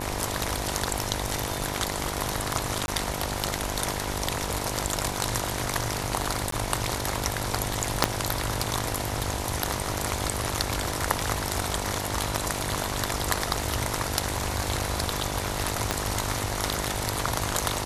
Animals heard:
Black-capped Chickadee